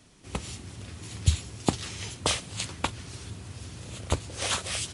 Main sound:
footsteps